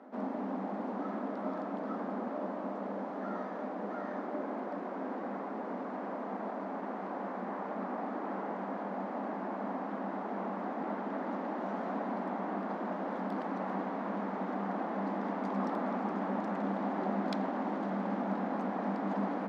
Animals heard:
American Crow